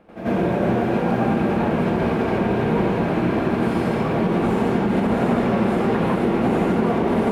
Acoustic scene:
subway